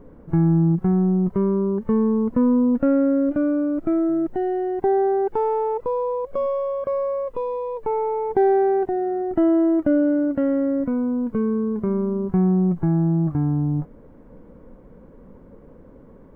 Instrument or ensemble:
electric guitar